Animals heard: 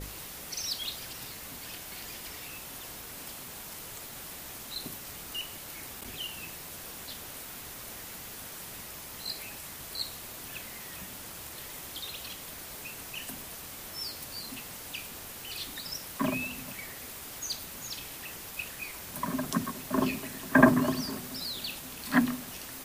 Mocking Cliff-Chat